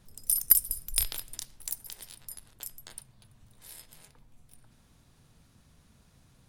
Dog collar: sounds of dog collar while pet a dog
pet, collar, animal, dog